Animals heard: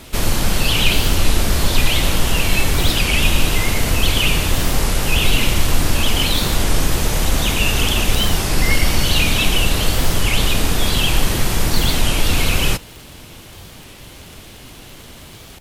Red-eyed Vireo, Wood Thrush